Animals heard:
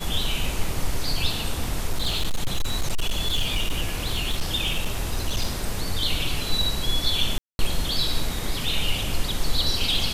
Black-capped Chickadee, Eastern Wood pewee, Ovenbird, Red-eyed Vireo